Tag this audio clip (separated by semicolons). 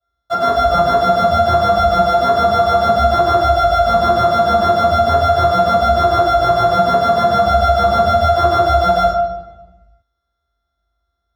code; dtmf; number; pi